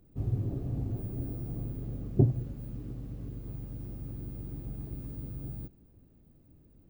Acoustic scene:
car